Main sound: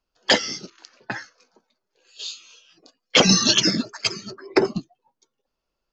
cough